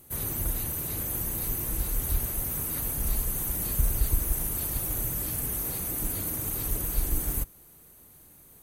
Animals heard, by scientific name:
Pterophylla camellifolia